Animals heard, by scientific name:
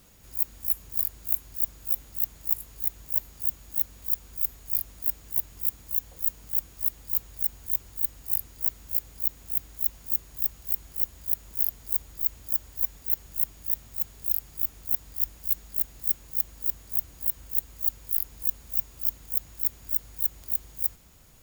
Metrioptera saussuriana